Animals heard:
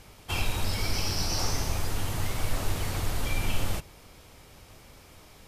American Robin, Black-throated Blue Warbler